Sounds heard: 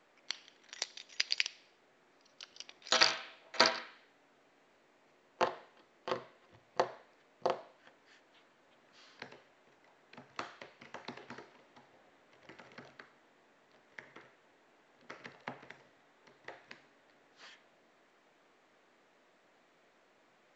keyboard typing, keychain